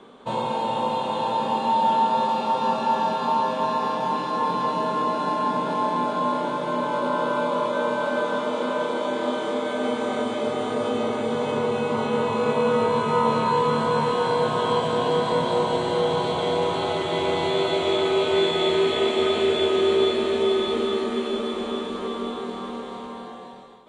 Long, anguishing sample, generated via computer synthesis. Perfect for sci-fi effects.